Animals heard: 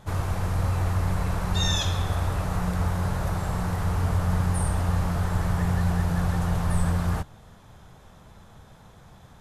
Blue Jay, White-throated Sparrow